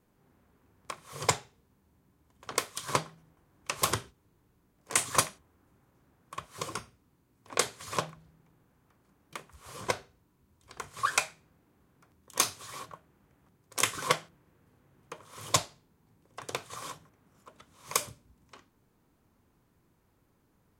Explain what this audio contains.
Window Shutter, Small Lock, Wooden Frame With Glass Window, Open & Close.